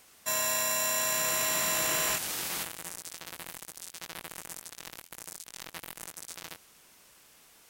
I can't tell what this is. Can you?
pulsar synthesis 06
Sample generated with pulsar synthesis. A harsh high-pitched tonal drone which rythmically dissolves into a thinner modulated drone.
drone, noise, pulsar-synthesis